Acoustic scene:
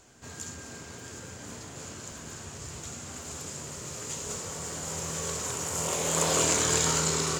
residential area